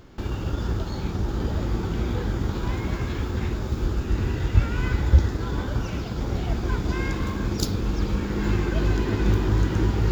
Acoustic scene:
residential area